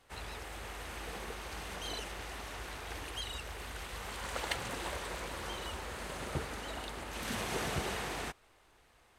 Waves and seagulls
Sea waves medium and a few cries of seagulls swirl, dull roar of the sea beyond.